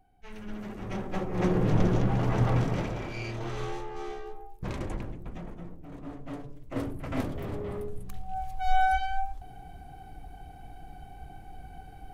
metal gate 03
Large metal gate squeaks rattles and bangs.
bangs, gate, large, metal, rattles, squeaks